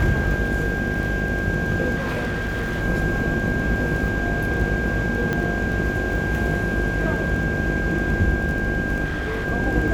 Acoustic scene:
subway